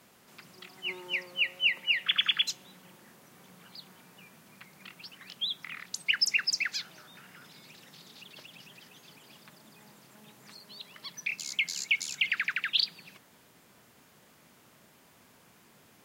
Nightingale song, and some bees buzzing around. At times noise from my cloths can also be heard (sorry, I need a longer mic cable). Gear: Sennheiser ME66+MKH30 into Shure FP24, recorded in an Edirol R09 and decoded to M/S stereo with Voxengo free VST plugin.
birds, buzzing, nightingale, field-recording, ambiance, nature, spring, south-spain